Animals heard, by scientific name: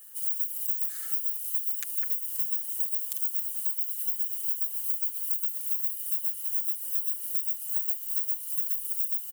Platycleis intermedia